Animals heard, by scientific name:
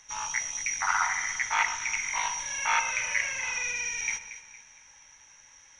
Phyllomedusa sauvagii, Physalaemus albonotatus, Pithecopus azureus, Scinax fuscovarius